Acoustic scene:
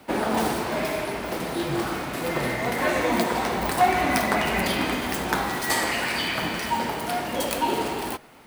subway station